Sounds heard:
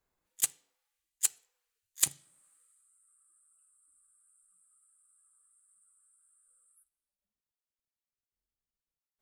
fire